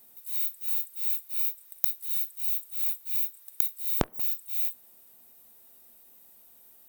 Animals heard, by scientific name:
Uromenus brevicollis